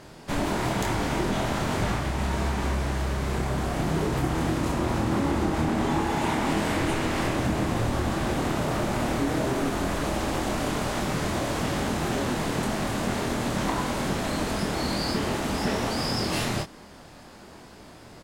Pikkukaupunki, jalankulkijoita / Small town, Porvoo, 1990s, pedestrians, footsteps, talking, hum of voices, distant traffic
Porvoo, 1990-luku. Kävelykatu, jalankulkijoita, askeleita ja sorinaa. Kauempana paikoin liikennettä.
Paikka/Place: Suomi / Finland / Porvoo
Aika/Date: 04.07.1995
Yleisradio, Footsteps, Town, Soundfx, Suomi, Field-Recording, PIkkukaupunki, People, Yle, Finland, Ihmiset, Small-town, Street, Askeleet, Steps, Tehosteet, Katu, Finnish-Broadcasting-Company, Kaupunki, Sorina, Talk